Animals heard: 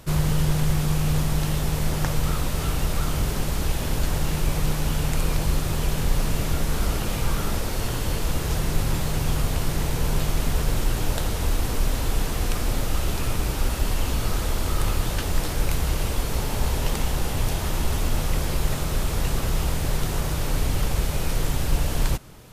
American Crow, Red-eyed Vireo